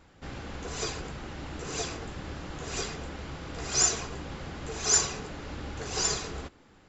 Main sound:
slide rail